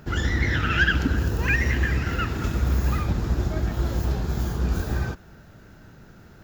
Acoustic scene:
residential area